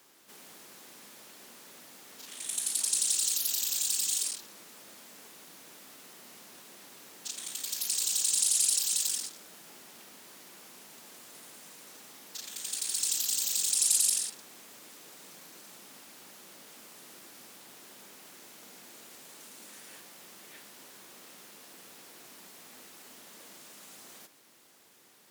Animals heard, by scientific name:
Chorthippus eisentrauti